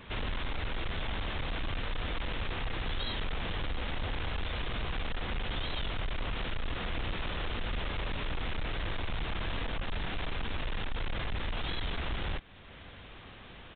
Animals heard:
Hawaii Amakihi